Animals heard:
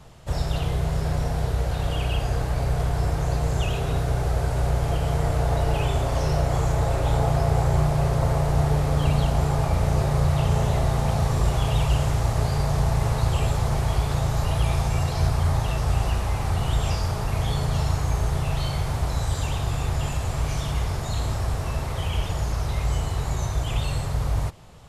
Cedar Waxwing, Gray Catbird, Red-eyed Vireo